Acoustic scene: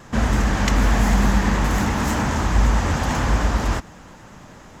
street